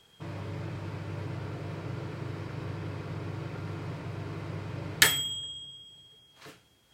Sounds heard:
footsteps, microwave